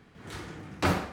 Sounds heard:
drawer open or close, domestic sounds and home sounds